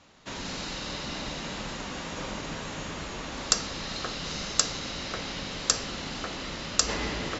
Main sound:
valve